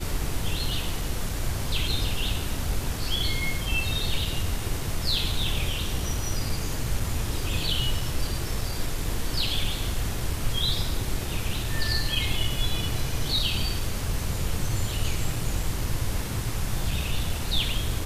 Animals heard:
Black-throated Green Warbler, Blackburnian Warbler, Blue-headed Vireo, Hermit Thrush, Red-eyed Vireo